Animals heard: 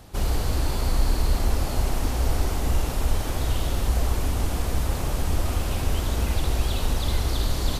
Ovenbird, Pine Warbler, Red-eyed Vireo